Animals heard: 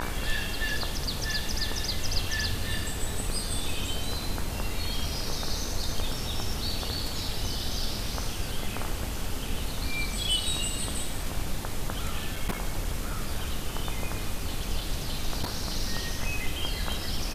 American Crow, Black-throated Blue Warbler, Blackpoll Warbler, Blue Jay, Chestnut-sided Warbler, Eastern Wood pewee, Hermit Thrush, Indigo Bunting, Ovenbird, Red-eyed Vireo, Wood Thrush